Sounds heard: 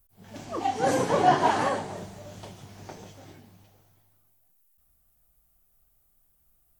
crowd, laughter, human group actions, human voice